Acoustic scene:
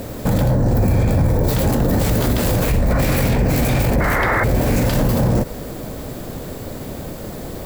elevator